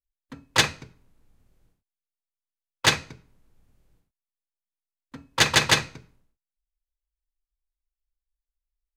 Mechanism Stuck
A mechanism is stuck in a film or game. You just have to crank it harder!
Recorded with Zoom H2. Edited with Audacity.